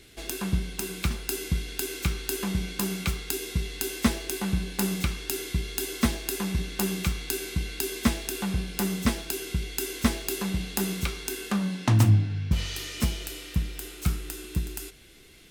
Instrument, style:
drum kit, dance